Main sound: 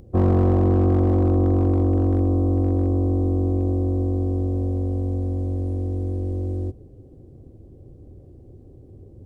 piano